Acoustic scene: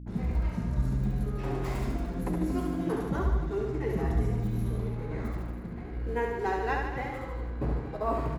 restaurant